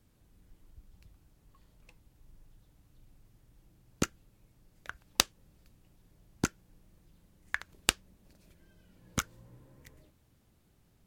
Base Lid Make-up
Another variation of a foundation bottle's lid being popped on and being taken off.
Close, Container, Girl, Hands, Hollow, Make-Up, Open, OWI, Plastic, Pop, Snap, Unique